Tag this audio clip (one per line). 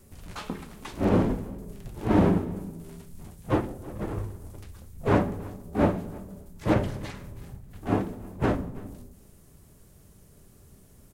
can
fast
fire
flame
movement
rapid
reverb
spray